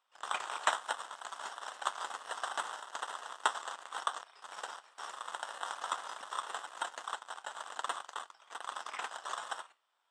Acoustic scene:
kitchen